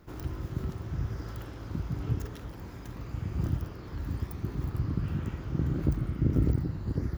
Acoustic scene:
street